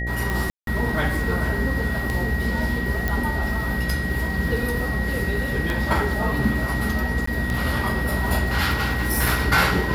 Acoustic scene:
restaurant